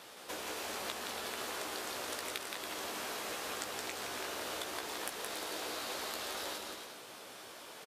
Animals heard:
Ovenbird